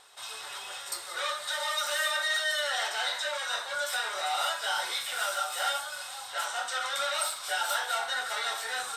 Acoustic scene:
crowded indoor